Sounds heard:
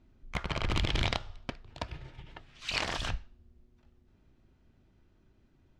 domestic sounds and home sounds